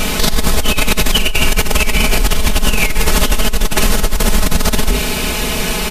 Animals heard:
American Robin, Ovenbird, Red-eyed Vireo, Veery